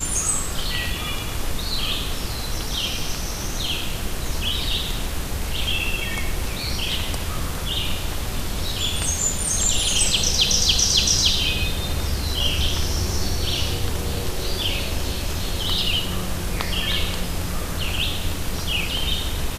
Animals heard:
American Crow, Black-throated Blue Warbler, Blackburnian Warbler, Ovenbird, Red-eyed Vireo, Wood Thrush